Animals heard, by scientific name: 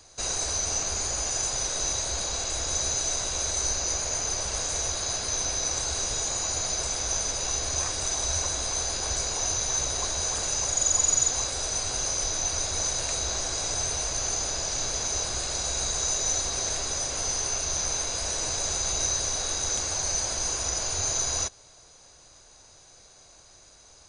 Phyllomedusa distincta